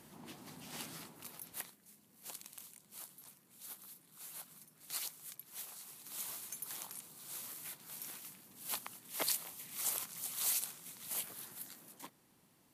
Walking through grass
grass, footsteps, walking